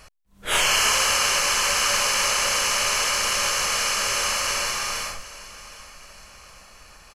brth solo3 tmty2
Just some examples of processed breaths form pack "whispers, breath, wind". This is a granular timestretched version of the breath_solo3 sample.
processed, shock, shocked, suspense